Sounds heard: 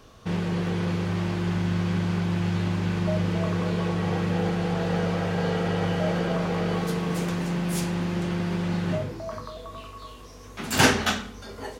footsteps, microwave, phone ringing